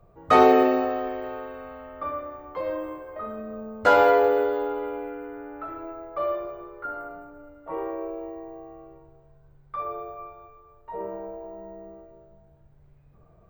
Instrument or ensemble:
solo piano